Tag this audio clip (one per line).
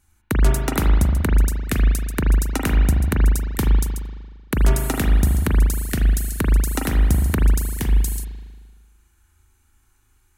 loop
tech-house
bpm
percussion
deep
house
128
beat
sample
tech
minimal